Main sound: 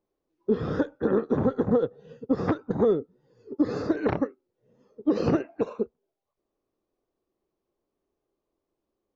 cough